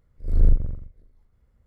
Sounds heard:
purr, cat, domestic animals and pets, animal